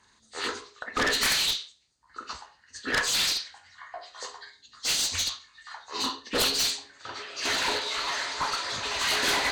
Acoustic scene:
restroom